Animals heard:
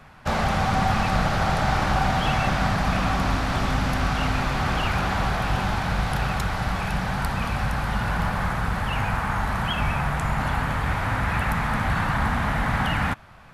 American Robin